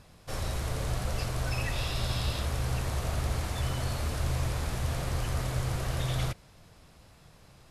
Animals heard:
Red-winged Blackbird